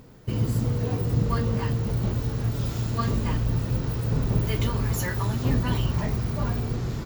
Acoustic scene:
subway